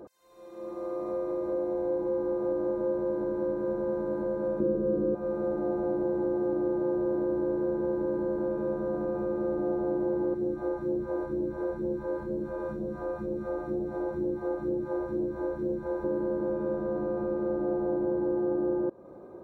I made this by taking "Synth Lead 1", and then adding a lot of reverb to it in Audacity, thus having a lot of feedback. (I think it's feedback?)
digital, sinister, film, terrifying, drama, sci-fi, horrifying, terror, horror, suspense, thrill, scary, spooky, noise, dark, ambient, fx, soundesign, drone, electronic, haunted, creepy, fear, sound-design, weird, atmosphere, effect